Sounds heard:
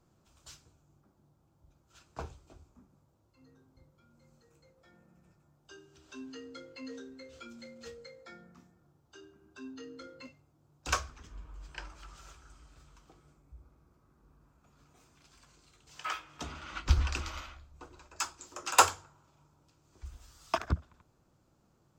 door open close, footsteps, phone ringing